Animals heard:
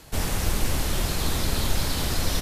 Black-throated Green Warbler, Ovenbird